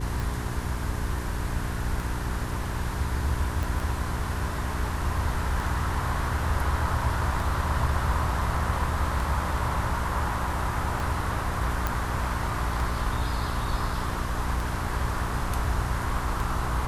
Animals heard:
Common Yellowthroat